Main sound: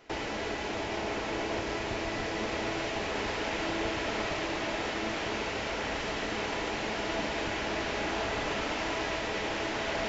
fan